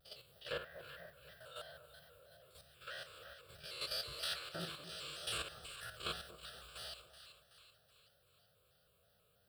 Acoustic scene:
restroom